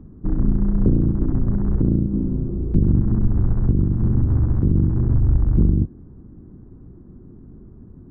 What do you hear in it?
A piece of music you can use.